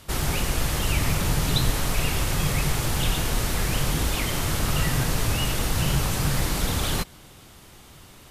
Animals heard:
American Robin